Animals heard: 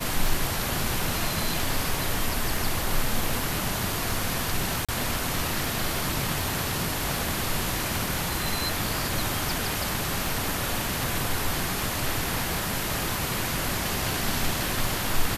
White-crowned Sparrow